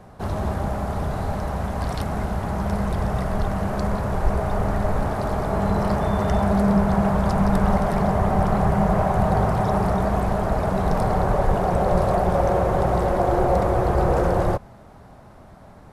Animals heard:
Black-capped Chickadee